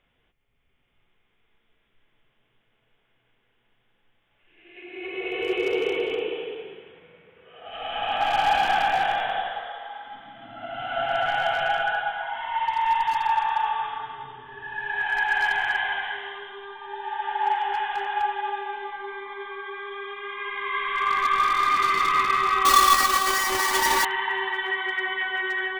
This is my ghost opera sound it is perfect for a movie that is haunted.